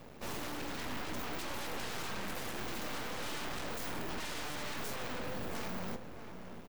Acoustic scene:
cafe